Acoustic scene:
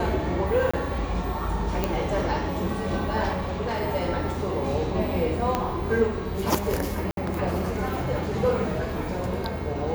cafe